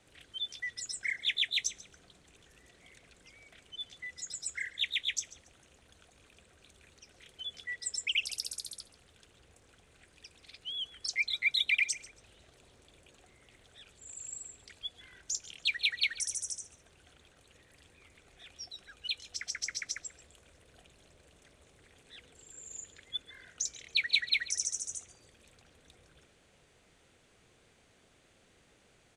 nightingale brook mix
Remix of two different recordings: Nightingale singing in a forest at springtime and the sound of a small brook in the mountains. Fine for some minutes of recreation.
relax, meditation, birdsong, ease, brood, chill, contemplate, meditate, forest, brook, nightingale, chill-out